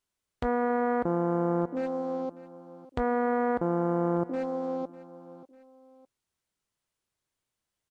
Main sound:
beep or bleep